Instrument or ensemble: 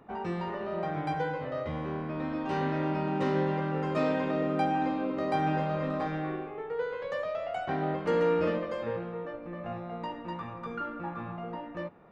solo piano